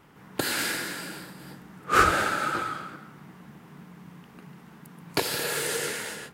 Breathing Sighs
Sigh, Breathing, Groaning